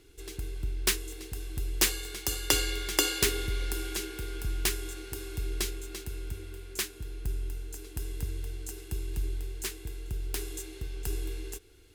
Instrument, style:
drum kit, latin